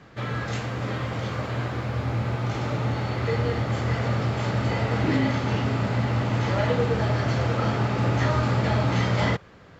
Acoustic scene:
elevator